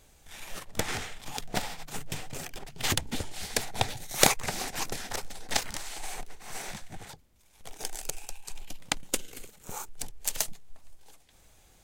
Cutting paper. Recorded with Behringer C4 and Focusrite Scarlett 2i2.
cut, cutting, paper, scissor, scissors